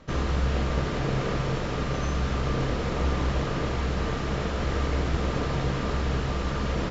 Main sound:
fan